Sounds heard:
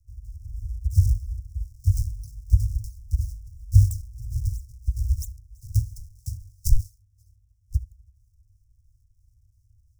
footsteps, light switch, window open close